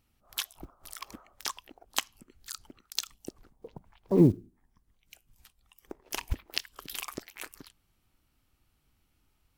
Banana Munching
Nom nom. Tasty!
Recorded with Zoom H2. Edited with Audacity.
banana, bananas, chomp, comedic, comedy, eat, eating, food, fooding, fruit, health, healthy, nom, nomnom, nourishment, tasty